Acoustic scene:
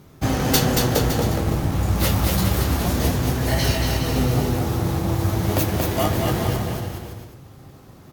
bus